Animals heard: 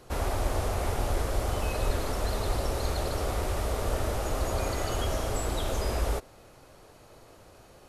Common Yellowthroat, Song Sparrow